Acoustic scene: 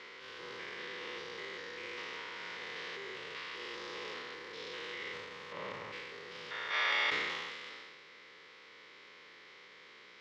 kitchen